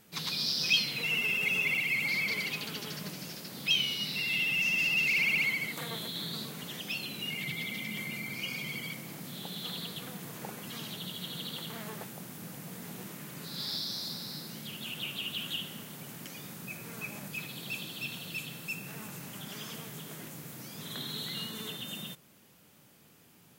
20070722.jay.warbler.kite
Kite, Jay and warbler calls in a pine forest near Aznalcazar, S Spain. Sennheiser MKH60 + MKH30, Shure FP24 preamp, Fostex FR2LE. Mid-side stereo decoded to L/R with Voxengo VST plugin.
field-recording, south-spain, nature, ambiance, birds, summer